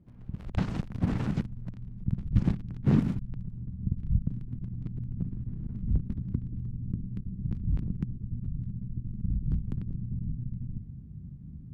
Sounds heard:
crackle